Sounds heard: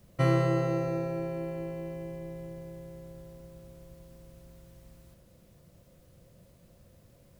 acoustic guitar, strum, guitar, plucked string instrument, musical instrument, music